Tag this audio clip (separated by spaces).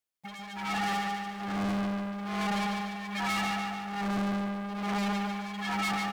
mechanism athmosphere wind disturbing sci-fi wierd noise horse feedback sfx sunvox drone strange glitch experimental distorted electronic sound-design abstract procesed soundeffect distortion lo-fi digital fx